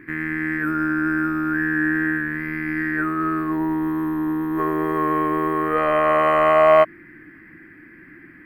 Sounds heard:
singing, human voice